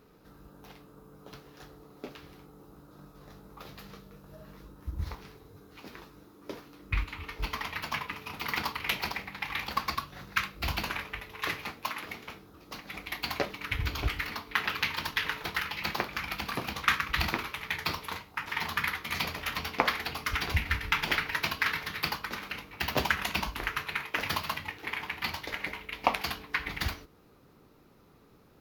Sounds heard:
footsteps, keyboard typing